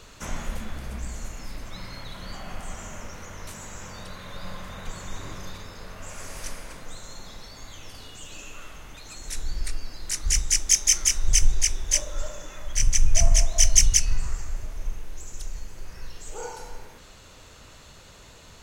forest-bird (1)
Birds in the forest in the morning in the mountains of Darjeeling, Bengal